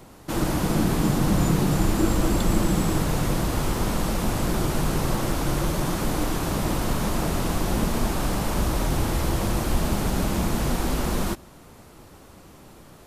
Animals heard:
Golden-crowned Kinglet